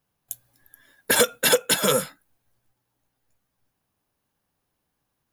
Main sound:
cough